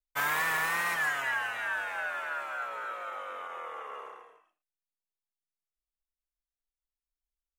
delphis FX MACHINE 3
Selfmade record sounds @ Home and edit with WaveLab6